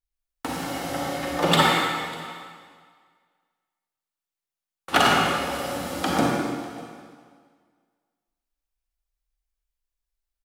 DVD Tray Open/Close